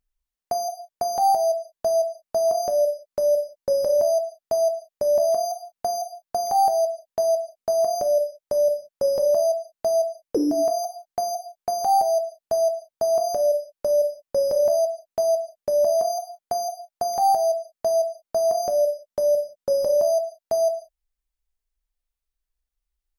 Bitcrushed Melody Dry
This is the original melody I made with FL Studio With 3 osc.
90 BPM.
32 bars long.
Injoy.
Sine-wave, Melody, Bitcrushed